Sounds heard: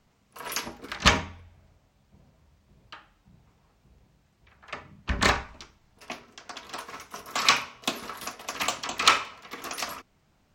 door open close, keychain